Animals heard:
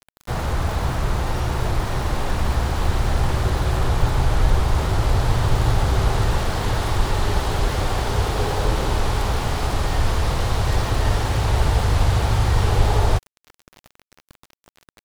Blue Jay